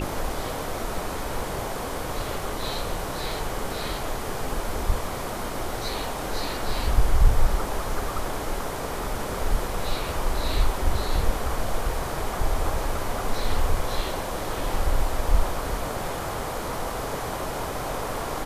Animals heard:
Steller's Jay